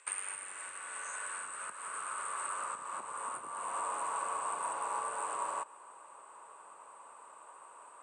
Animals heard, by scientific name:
Neoconocephalus triops